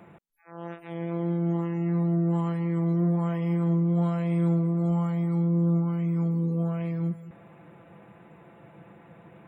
Sacrificial Summons
I basically reverbed a recording of me trying to replicate the "wah-wah" option in Audacity with my voice, which came out to this which you could probably use in some sort of sci-fi or fictional history TV show.
summons, loop, spooky, sacrificial, temple, weird, eerie